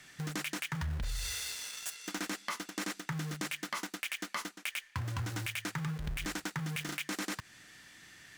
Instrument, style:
drum kit, soul